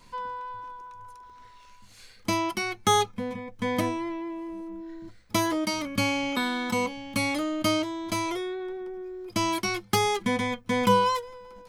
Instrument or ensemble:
acoustic guitar